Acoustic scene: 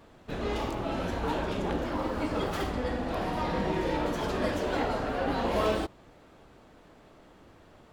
restaurant